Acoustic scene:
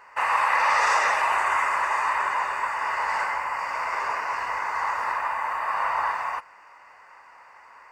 street